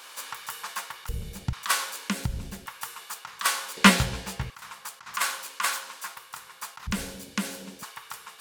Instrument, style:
drum kit, rock